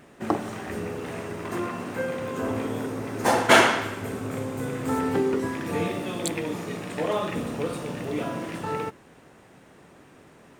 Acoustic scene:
cafe